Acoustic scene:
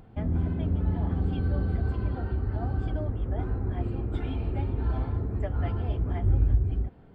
car